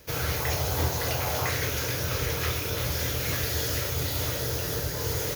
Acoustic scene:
restroom